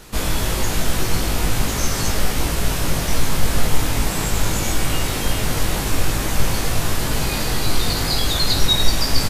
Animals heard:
Black-capped Chickadee, Golden-crowned Kinglet, Hermit Thrush, Pine Warbler, Winter Wren